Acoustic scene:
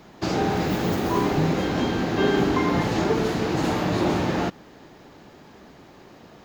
cafe